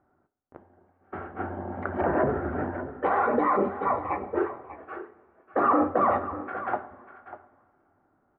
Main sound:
cough